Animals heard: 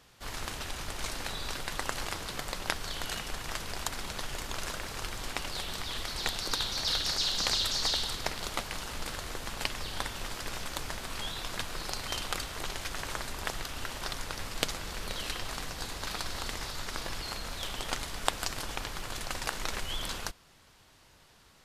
Blue-headed Vireo, Ovenbird